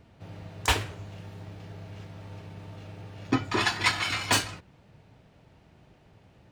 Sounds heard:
cutlery dishes, microwave, wardrobe drawer open close